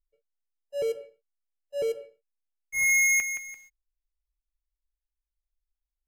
S001 Countdown Signal
Beeps that countdown from three to one at the beginning of a rally
beep, countdown, Rally, signal